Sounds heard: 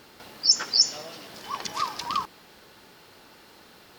bird vocalization and bird call and bird song, bird, wild animals, animal